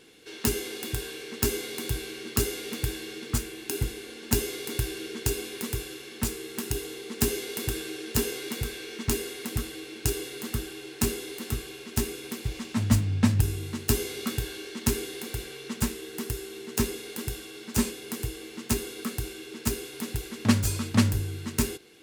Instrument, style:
drum kit, rock